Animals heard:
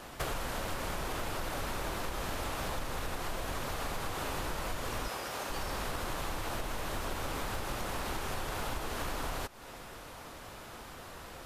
Brown Creeper